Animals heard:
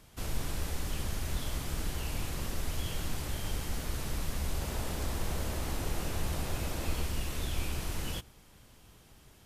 Scarlet Tanager